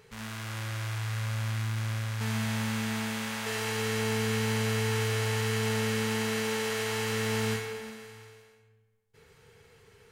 Me direct rendering dramatic stabs and swells with the Neumixturtrautonium plugin for use in as scene transitions, video game elements or sample loops.
trautonium, loop, stab, vst, swell, soundscape